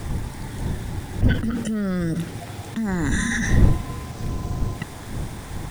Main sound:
throat clearing